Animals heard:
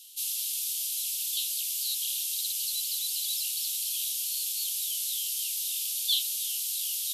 Eurasian Skylark, Hawaii Amakihi